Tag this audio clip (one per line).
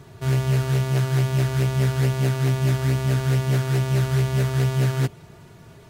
bass
dubstep
sub